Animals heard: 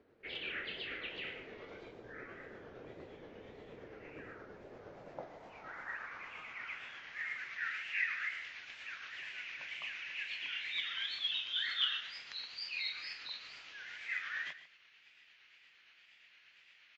Black-and-white Warbler, Black-throated Blue Warbler, Blackpoll Warbler, Ovenbird, Red-eyed Vireo